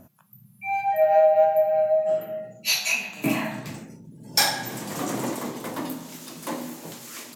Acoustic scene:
elevator